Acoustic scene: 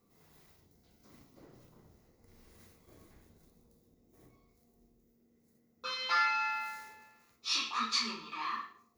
elevator